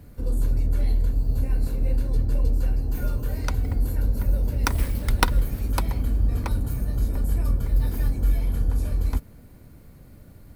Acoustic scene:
car